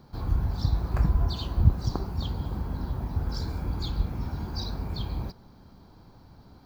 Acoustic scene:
park